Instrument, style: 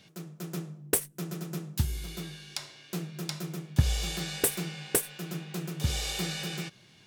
drum kit, jazz